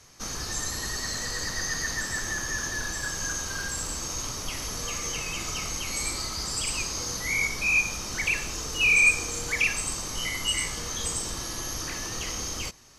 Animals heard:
Buff-throated Woodcreeper, Gray-fronted Dove, Undulated Tinamou, White-winged Becard